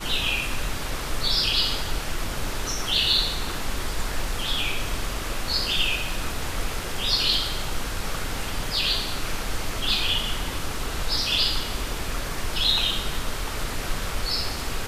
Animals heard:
Red-eyed Vireo